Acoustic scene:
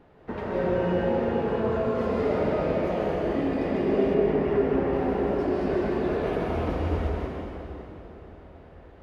crowded indoor